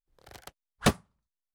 Regular wooden bow